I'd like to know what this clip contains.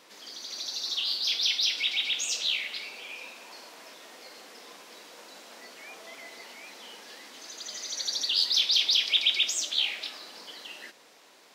Ukraine forest atmo in May
Forest near river in central Ukraine in May, with birds and dogs barking far far away.
ambience, bird, birds, birdsong, field-recording, forest, morning, nature, spring